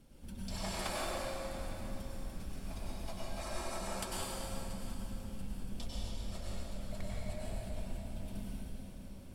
wood stove damper 01
I mess around with the damper on a wood stove as it burns. You can hear it heating up in the background.
scratch, metal, flame, bang, stove, fireplace, burn, pull, heat, fire, flames, burning